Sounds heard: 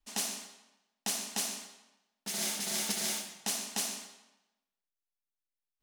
snare drum, drum, percussion, musical instrument, music